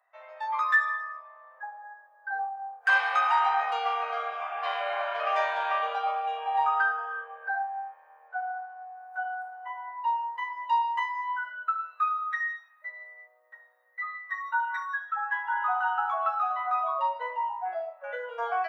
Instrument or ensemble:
solo piano